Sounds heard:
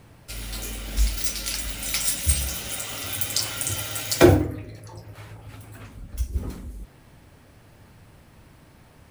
keychain, running water